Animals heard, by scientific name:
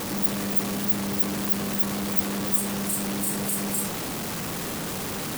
Antaxius spinibrachius